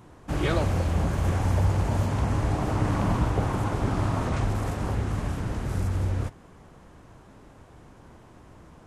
Passing people on the way from the garage to the office.